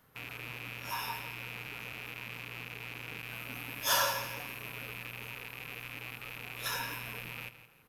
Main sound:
sigh